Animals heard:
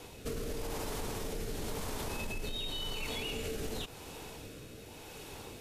Hermit Thrush, Scarlet Tanager